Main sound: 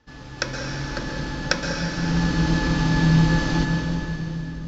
valve